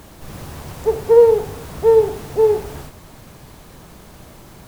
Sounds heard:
bird, wild animals, animal